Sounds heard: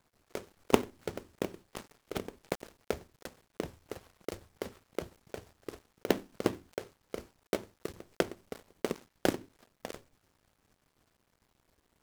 run